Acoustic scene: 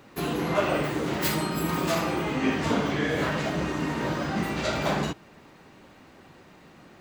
restaurant